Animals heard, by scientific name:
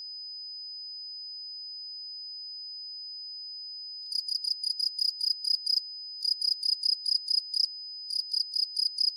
Gryllus campestris